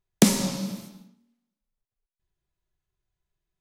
Snare Of God Wet 035
pack, drumset, realistic, set, snare, kit, drum